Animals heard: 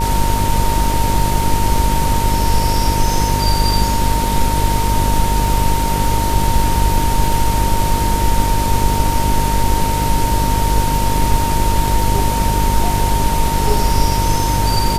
Black-throated Green Warbler